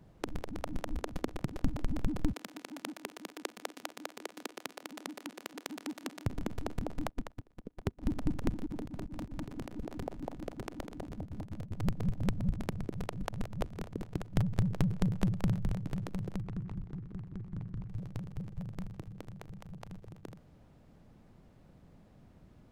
synthetic, cricket-like sounds/atmo made with my reaktor-ensemble "RmCricket"
clicks, atmosphere, glitch, cricket, synthetic, noise